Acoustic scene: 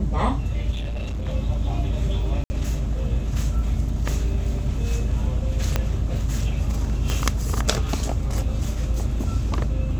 bus